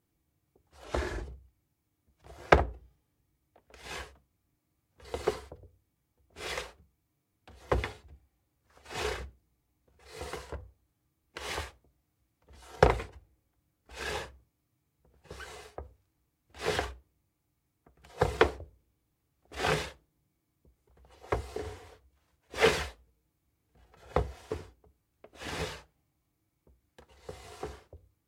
Pushing Pulling Chair Table Wooden Furntiure Across Hard Floor Pack
Dragged, Kitchen, Pulling, Pull, Wooden, Concrete, Table, Wooden-Chair, Drag, Wooden-Table, Moving, Pushing, Foley, Floor, Slide, Chair, Tug